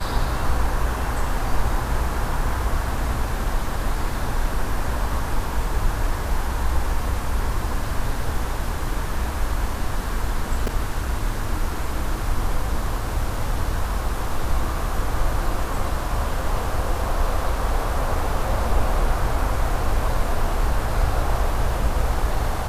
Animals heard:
Ovenbird